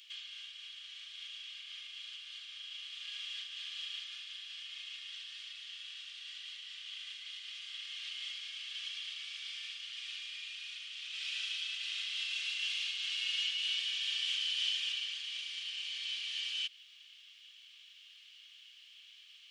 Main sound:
crying